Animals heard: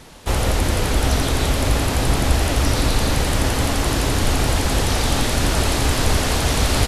American Goldfinch